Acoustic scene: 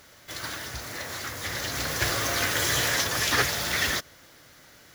kitchen